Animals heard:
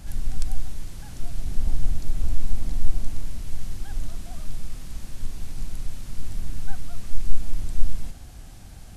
Hawaiian Petrel